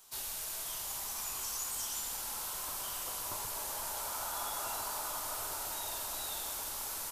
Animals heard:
Blackburnian Warbler, Blue Jay, Hermit Thrush, Scarlet Tanager